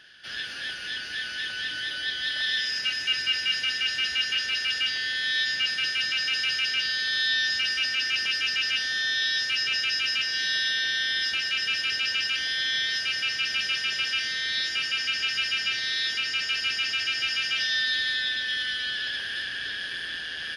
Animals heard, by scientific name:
Pomponia yayeyamana